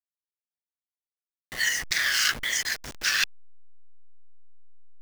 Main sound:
sneeze